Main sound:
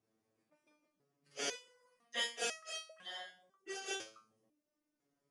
sniff